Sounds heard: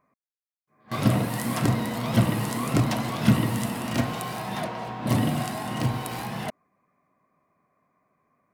car, motor vehicle (road), vehicle